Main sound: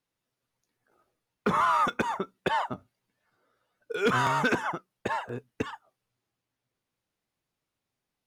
cough